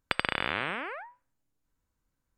glass collide
This is a strange sound I came across by accident, the sound of two large glasses hitting each other. Recorded with an AT2020 mic into a modified Marantz PMD661.